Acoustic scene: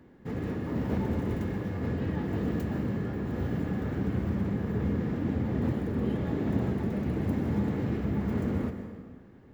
subway